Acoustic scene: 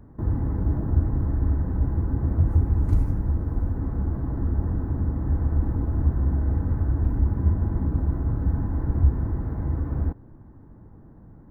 car